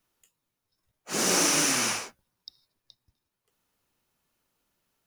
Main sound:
sniff